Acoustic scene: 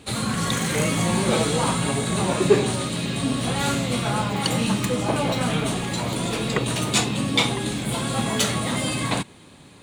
crowded indoor